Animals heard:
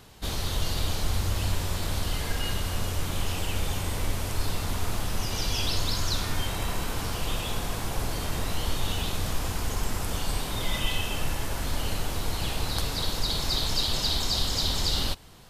Blackburnian Warbler, Chestnut-sided Warbler, Eastern Wood pewee, Ovenbird, Red-eyed Vireo, Wood Thrush